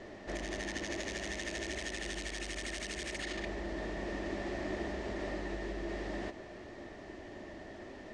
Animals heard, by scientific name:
Stenobothrus stigmaticus